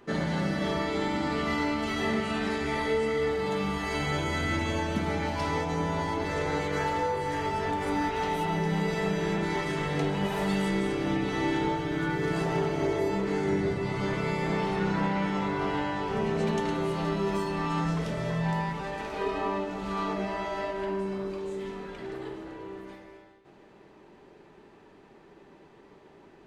symphony tune up.. Sennheiser Shotgun Mic.
orchestra, tune, symphony, up